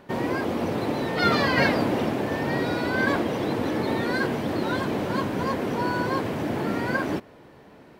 GAVIOTAS OMAN
A flock of idle seagulls flying about or just standing there, at the Al-Balled Site, near the Land of Frankincense Museums, in Salalah, Oman. (Mono 48-24; Rode NTG-2 Shotgun Mic/Marantz PMD Portable Recorder.)
magoproduction, oman, sea